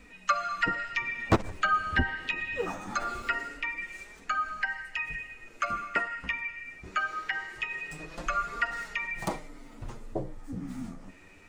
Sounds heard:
phone ringing